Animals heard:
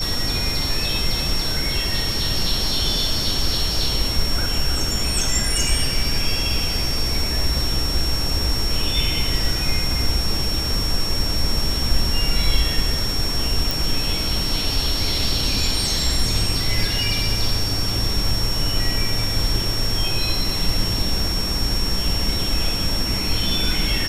American Crow, Blackburnian Warbler, Ovenbird, Rose-breasted Grosbeak, Scarlet Tanager, Wood Thrush, Yellow-rumped Warbler